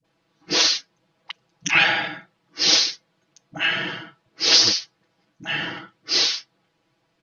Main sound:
sniff